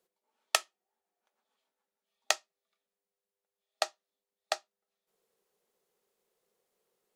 Slate board: Slate board clapping, clapping is harsh and fast. Recorded with a Zoom H6 recorder using a stereo(X/Y) microphone. The sound was post-processed in order to enhance sound (subtle compression and EQ).
Slate-board, OWI